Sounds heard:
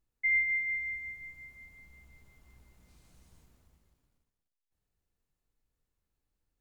wind chime, chime, bell